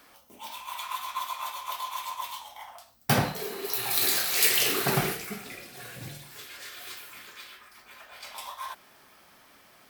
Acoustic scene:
restroom